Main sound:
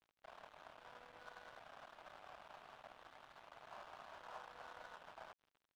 slide rail